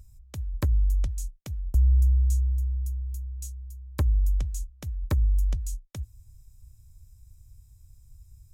On Road mini beat 1
thump, drum, rap, thumping, hip-hop, piano